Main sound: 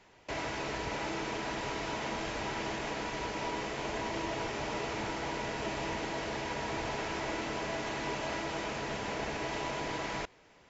fan